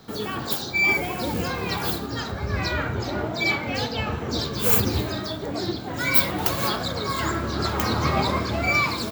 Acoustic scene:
residential area